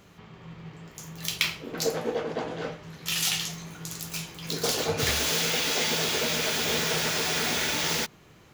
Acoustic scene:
restroom